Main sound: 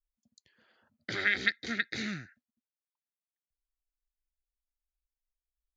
throat clearing